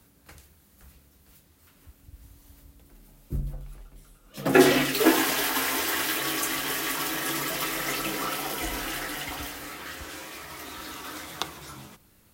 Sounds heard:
toilet flushing